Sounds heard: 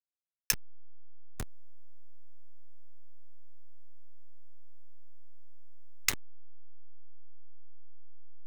fire